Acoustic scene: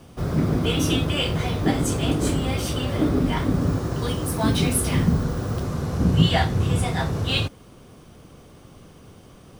subway